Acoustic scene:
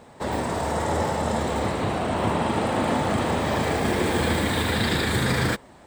residential area